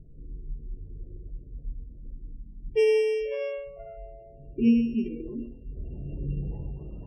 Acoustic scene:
elevator